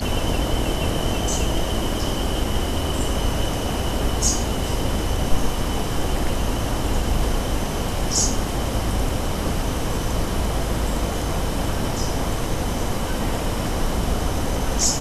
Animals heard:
Rufous-capped Warbler